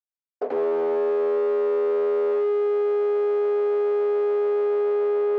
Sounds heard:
wind instrument and woodwind instrument, musical instrument, music